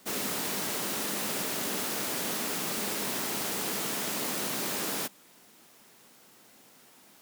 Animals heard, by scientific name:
Poecilimon pseudornatus